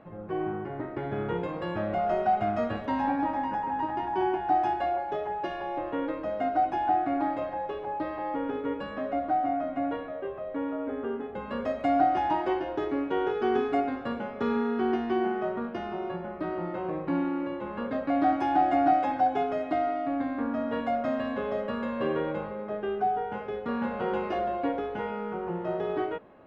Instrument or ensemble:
solo piano